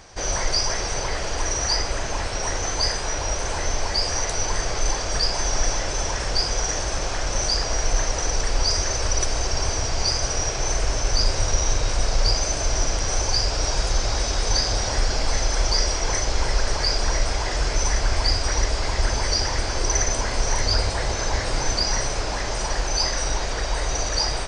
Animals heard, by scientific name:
Adenomera marmorata, Leptodactylus notoaktites